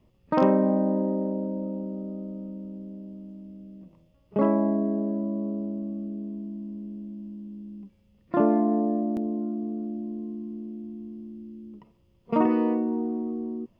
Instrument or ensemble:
electric guitar